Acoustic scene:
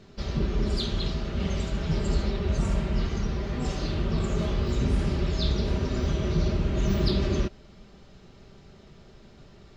subway station